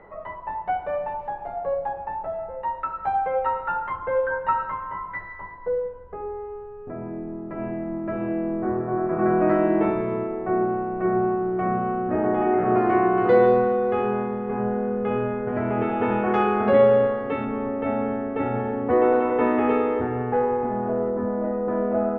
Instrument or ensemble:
solo piano